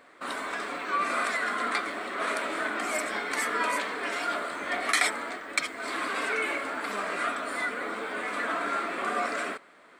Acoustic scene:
restaurant